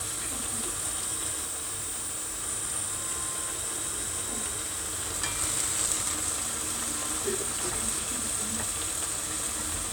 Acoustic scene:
kitchen